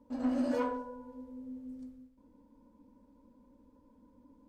Metal Rub 5
Rubbing a wet nickel grate in my shower, recorded with a Zoom H2 using the internal mics.
resonant, nickel, metal, rub